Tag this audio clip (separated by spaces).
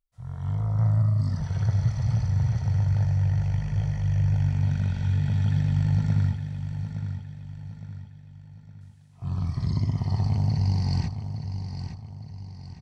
beast creature growl horror moan monster roar undead zombie